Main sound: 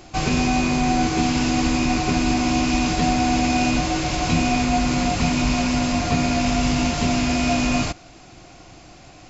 slide rail